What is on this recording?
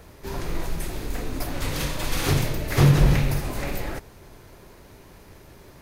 Binaural stereo recording of standing in line at the subway station. Small crowd noise.
chatting, crowd, field-recording, small